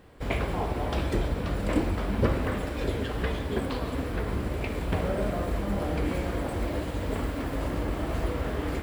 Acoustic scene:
subway station